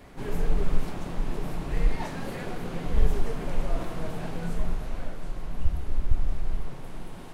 Grand Central Station, New York